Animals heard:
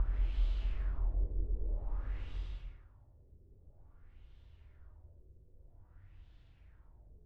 Alder Flycatcher, Blue Jay